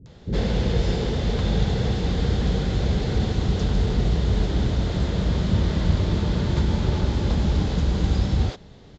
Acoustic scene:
subway